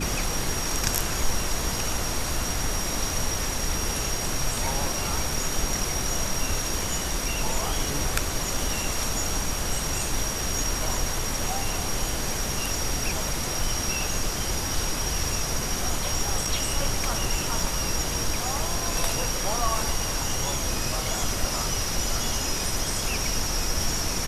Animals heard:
Kikuyu White-eye